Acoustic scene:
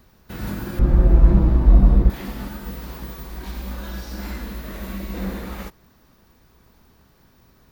elevator